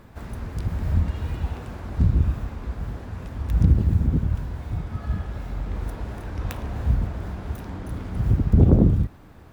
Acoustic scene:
residential area